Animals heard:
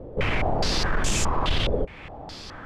Black-throated Blue Warbler, Red-eyed Vireo